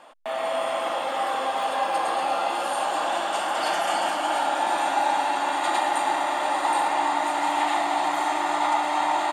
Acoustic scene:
subway